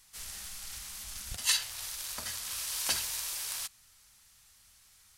Frying onion
Frying large amount of the onion.
cook, fry, oil, onion